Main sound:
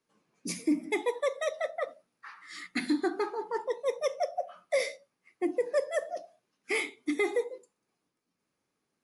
laughter